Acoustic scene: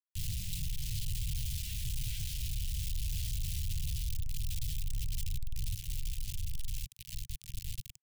park